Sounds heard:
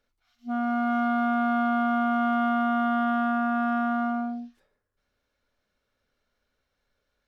wind instrument and woodwind instrument, musical instrument, music